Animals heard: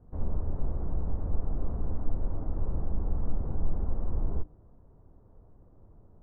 Ovenbird